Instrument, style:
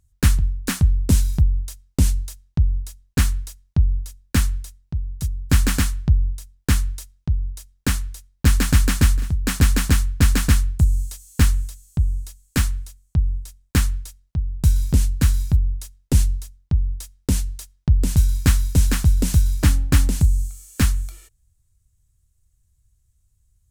drum kit, rock